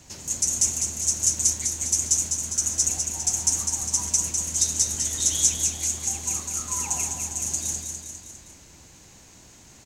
Recording the birds and insects in my garden on a hot summers day. Cicadas click and sing loudly. The occasional distant car can be heard faintly. There are magpies, butcher birds and lots of little birds that I don't know all the proper names but call them fan-tail, silver-eye, honey-eater and fairy wren.
Recorded with Samsung phone (Galaxy S4)
summer, birds